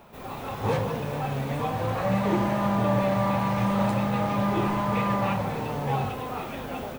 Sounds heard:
race car and auto racing, accelerating and revving and vroom, car, motor vehicle (road), vehicle, engine